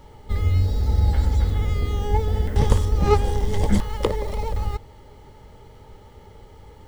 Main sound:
mosquito